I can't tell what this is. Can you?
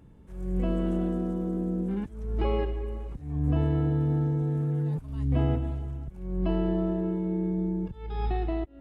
Track: 51
Genre: Lo-Fi
If you want to support me it would be a big thanks.
Thanks to: chgrasse
Lol the pluck soo thin.